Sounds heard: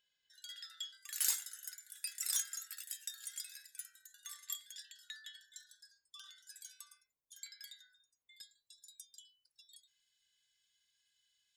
wind chime, chime, bell